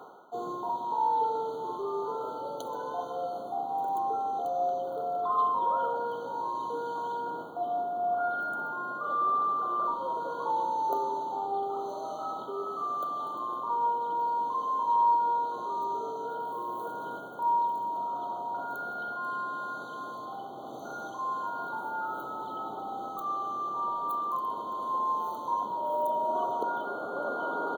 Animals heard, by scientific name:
Magicicada cassini